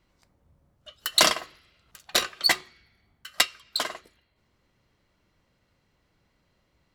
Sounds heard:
bicycle, vehicle